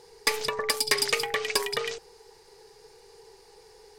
A beat using five samples from edwin_p_manchester's "coke bottle" pack.
140 bpm.
bottle, coke, coke-bottle, drum-loop, drums, soda-bottle